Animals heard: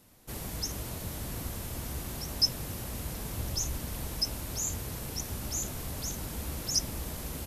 White-crowned Sparrow